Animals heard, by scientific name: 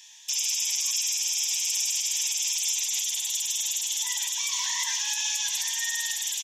Tettigettalna argentata